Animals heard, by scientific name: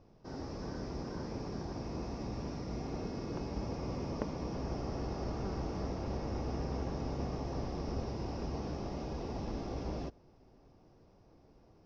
Thopha saccata